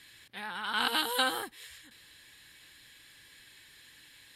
a sound of exasperation
exclamation, exasperated, sigh